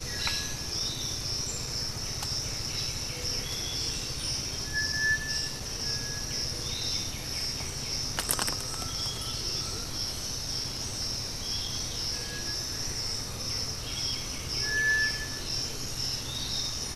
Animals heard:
Buff-throated Saltator, Piratic Flycatcher, Undulated Tinamou, White-winged Becard, unidentified bird